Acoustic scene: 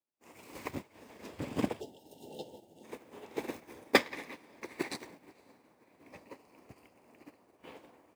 residential area